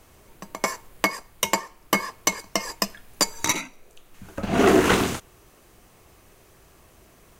KITCHEN SFX
This collection of kitchen sound effects was captured on a Tascam DR-07. I carried the recorder around the kitchen opening and closing drawers, the refrigerator, and clattering/clanking plates and silverware. I even did a water pour into a drinking glass. After recording I edited the sounds in ProTools using a variety of compression and limiting plugins. I hope you find this useful.
dishes, drawer-close, drawer-open, kitchen, refrigerator, silverware, water-pour